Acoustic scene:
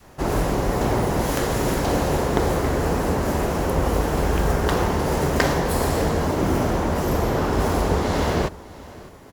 subway station